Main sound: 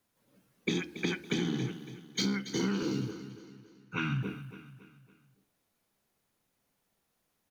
throat clearing